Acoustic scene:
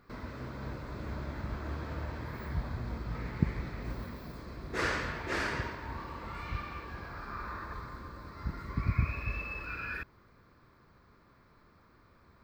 residential area